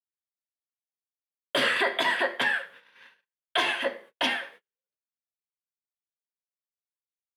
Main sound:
cough